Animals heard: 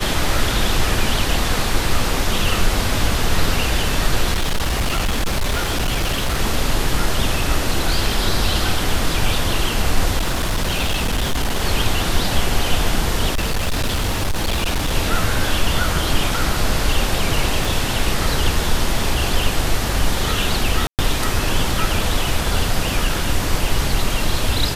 American Crow, Mourning Warbler, Red-eyed Vireo